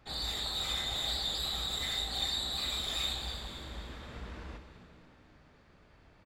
creaking citylight02
used equipment - edirol-r4, sennheiser mkh406t, rycote softie
i recorded this on windy october evening at bratislava, slovakia
rust, billboard, citylight, atmosphere, nigt, creak, cars